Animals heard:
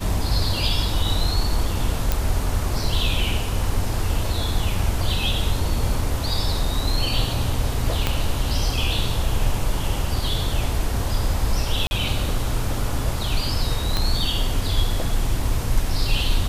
Eastern Wood pewee, Red-eyed Vireo, Scarlet Tanager